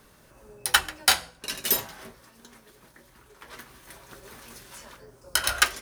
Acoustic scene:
kitchen